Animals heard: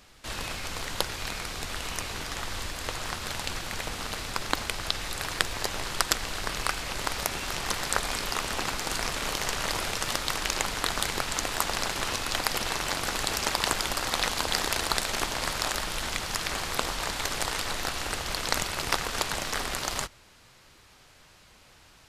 American Robin